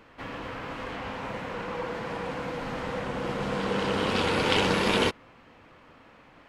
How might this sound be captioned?
Transito pesado de rodovia com muitos caminhões.